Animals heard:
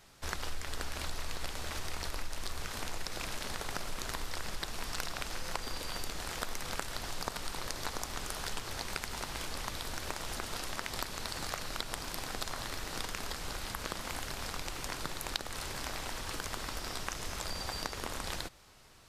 Black-throated Green Warbler